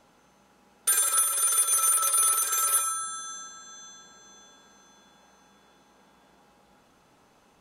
Old Rotary Phone Ringing - Western Electric Bell 500 phone
Rotary phone ringing from a 1950s Western Electric 500 telephone. Telephone brass bells ringing. Bell Northern Electric model 500 phone.